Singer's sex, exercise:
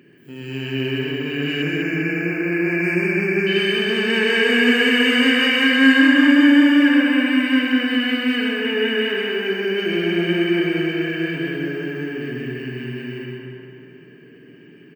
male, scales